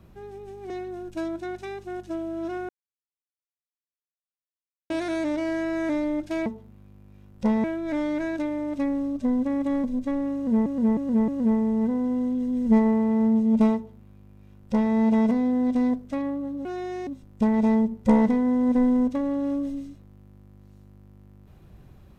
Teak saxophone sounds like Duduk
Ethnic teak wooden saxophone. Sounds like Duduk.
ethno, sax, bamboo, Duduk, saxophone, wooden